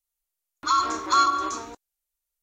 HELMS Bakery Truck Whistle CLIP TO WORK ON FILTER
Helms Bakery Truck Whistle actual whistle noise used at Helms Bakery from 1930 to 1969
Helms, Truck